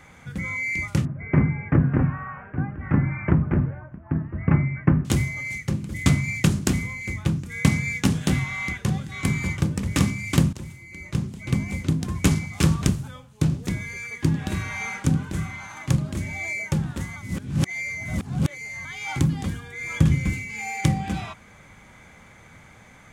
Little snippet of a dance performed for tourists in Swaziland. Annoying whistle, but there's a small portion further in where it shuts up for a bit.